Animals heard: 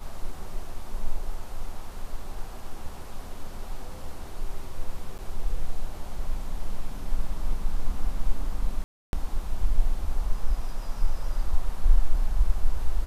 Yellow-rumped Warbler